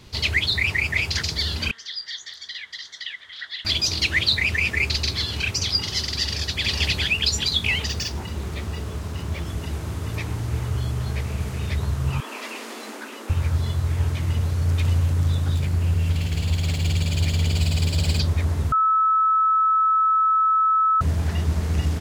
Bird callings (Melodious Warbler, Mediterranean Gull, Black-winged Stilt, Common Coot), insect buzzings and, at 5 minutes, a passing bike. Recorded near Laguna Ballestera (La Lantejuela, Sevilla Province, S Spain) using Primo EM172 capsules inside widscreens, FEL Microphone Amplifier BMA2, PCM-M10 recorder